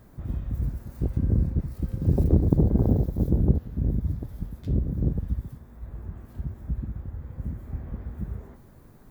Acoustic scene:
residential area